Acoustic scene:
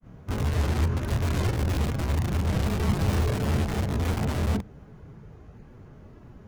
bus